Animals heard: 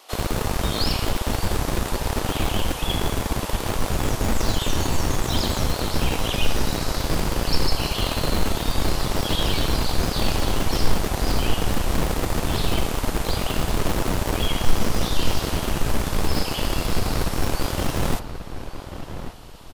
Black-and-white Warbler, Chestnut-sided Warbler, Ovenbird, Red-eyed Vireo